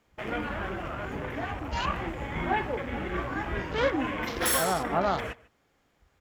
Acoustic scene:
restaurant